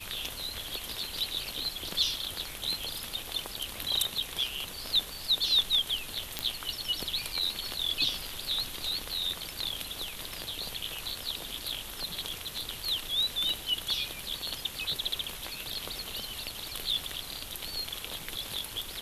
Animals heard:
Eurasian Skylark, Hawaii Amakihi